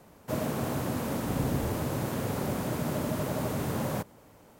Farm at dawn, roosters and tawny owl
Farm at dawn in the countryside near Le Havre (France), some roosters at different distance, tawny owl and some circulation starting in the distance.
Sony PCM D100
Recorded the 8 of december 2017, 6am
dawn, morning, doodle, rooster, farm, a, doo, tawnyowl, cook